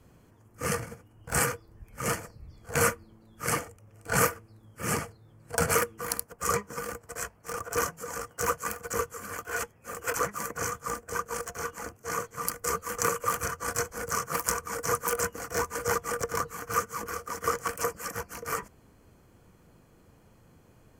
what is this
Sawing a piece of wood with a hand saw.